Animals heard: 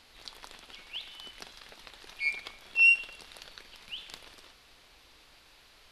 Iiwi